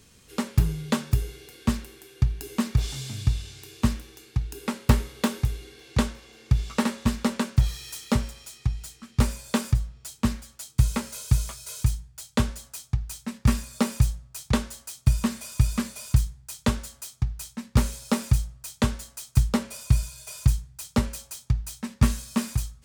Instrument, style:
drum kit, rock